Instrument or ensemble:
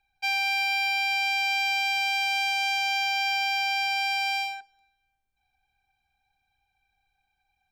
accordion